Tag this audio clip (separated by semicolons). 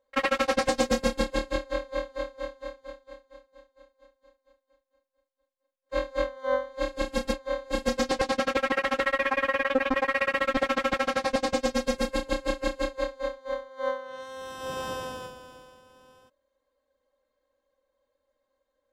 fx; plugin; synth; vst